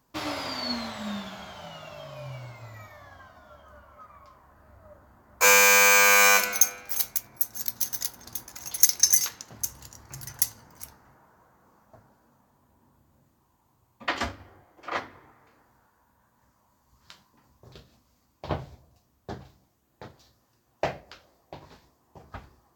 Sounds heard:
bell ringing, door open close, footsteps, keychain, vacuum cleaner